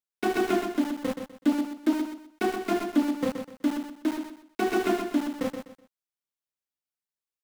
destiny pizzis 100bpm
Pizzicato string loop; for the destiny pack. MISLABELLED: actually 110bpm. Created in Reason.
strings, pizzi, loop, pizzicato, pluck